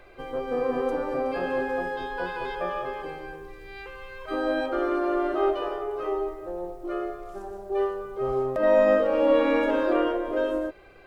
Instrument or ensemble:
wind octet